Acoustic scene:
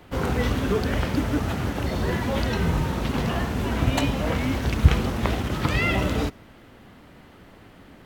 park